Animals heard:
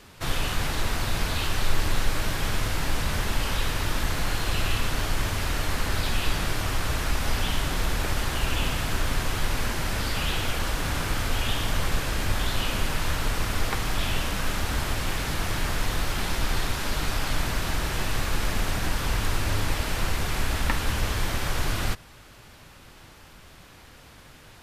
Red-eyed Vireo